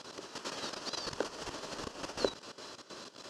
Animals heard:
Eurasian Skylark, Hawaii Amakihi